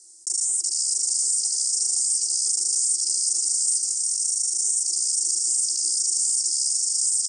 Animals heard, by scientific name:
Amphipsalta zelandica